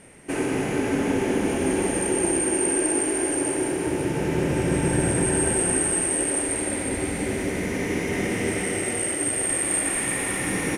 Made this by shaking some coins, spinning some coins and taking advantage of a squeaky door on my desk. Processed through paulstretch. The result turned out pretty interesting so I figured i would upload it here.